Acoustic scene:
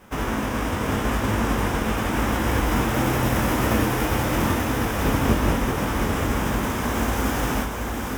street